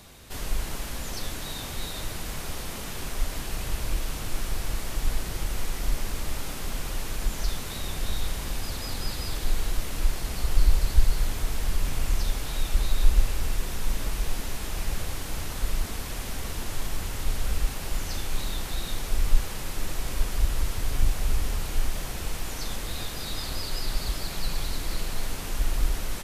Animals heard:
Mountain Chickadee, Yellow-rumped Warbler